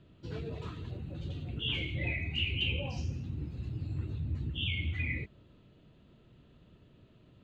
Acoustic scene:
park